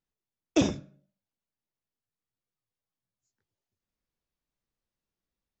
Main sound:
cough